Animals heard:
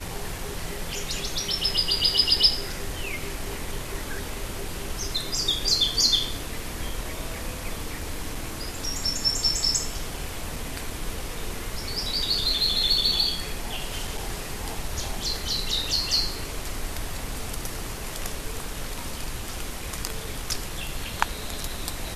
Brown Woodland-Warbler